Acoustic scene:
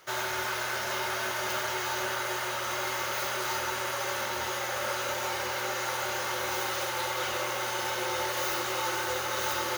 restroom